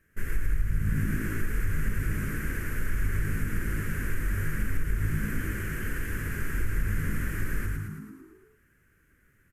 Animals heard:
Rock Wren